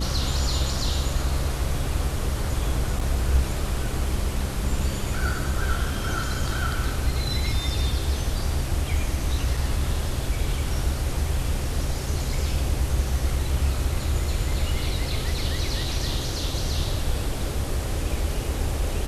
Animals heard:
American Crow, Black-capped Chickadee, Ovenbird